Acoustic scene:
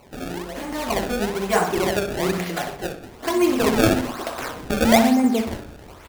crowded indoor